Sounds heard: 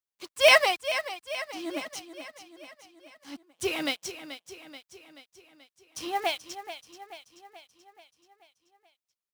yell, shout, human voice